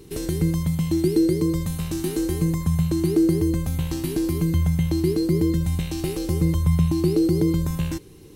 Made on a Waldorf Q rack
120bpm, beep, synthesizer